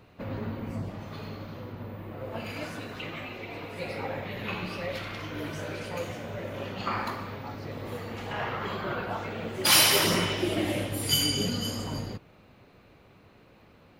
Recorded in a cafe in a large Victorian room